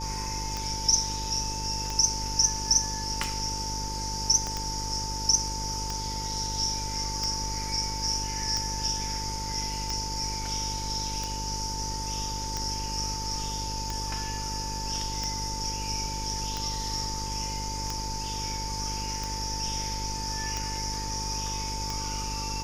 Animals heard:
Buff-breasted Wren, Dusky-capped Greenlet, Gray Antbird, Hauxwell's Thrush, Screaming Piha